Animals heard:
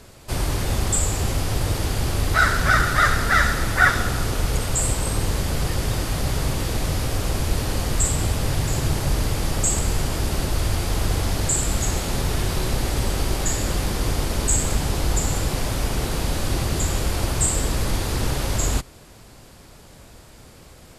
American Crow, unidentified bird